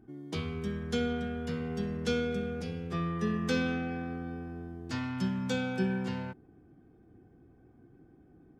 guitar loop 570B 105bpm
loop, guitar, 105bpm